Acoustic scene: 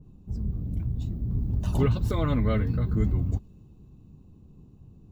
car